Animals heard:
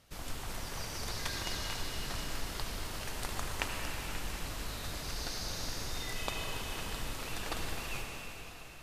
American Robin, Black-throated Blue Warbler, Chestnut-sided Warbler, Wood Thrush